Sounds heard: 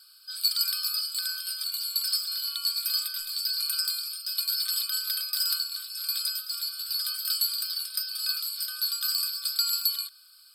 bell